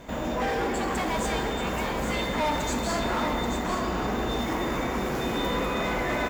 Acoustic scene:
subway station